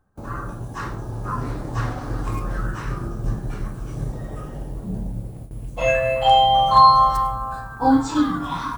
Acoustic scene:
elevator